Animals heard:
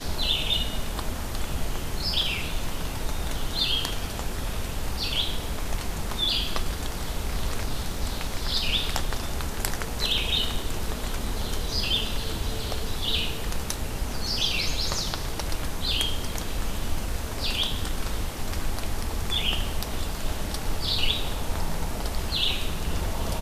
Chestnut-sided Warbler, Ovenbird, Red-eyed Vireo